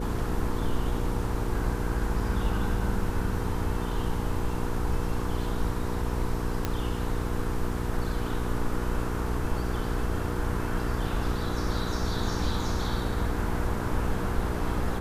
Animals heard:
American Crow, Ovenbird, Red-breasted Nuthatch, Red-eyed Vireo